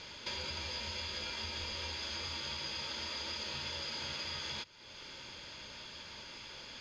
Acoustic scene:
restroom